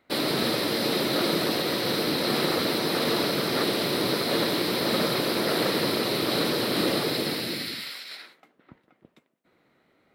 A mono field-recording of a Coleman petrol (gasoline) camping stove being pumped with air to provide pressure in the tank, the valve is then opened and the fuel is ignited. Rode NTG-2 > FEL battery pre-amp > Zoom H2 line in.
fire, burn, ignition, field-recording, flame, burning, mono, petrol, stove, burner, gasoline, combustion